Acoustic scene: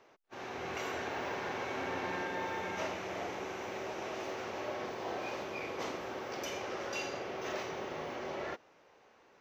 cafe